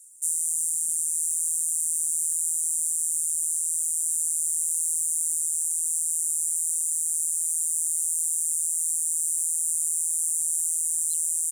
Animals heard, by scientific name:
Diceroprocta eugraphica